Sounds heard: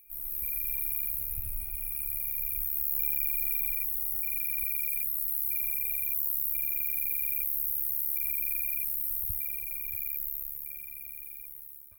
cricket, insect, wild animals, animal